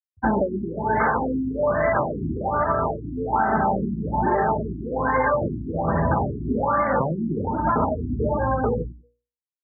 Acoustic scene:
cafe